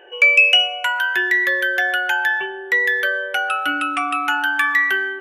Music Box Playing Pachelbel Canon in D
antique, box, classical, historical, instrumental, mechanism, melancholy, music, musicbox, old